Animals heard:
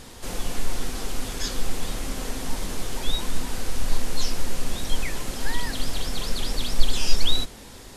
Chinese Hwamei, Hawaii Amakihi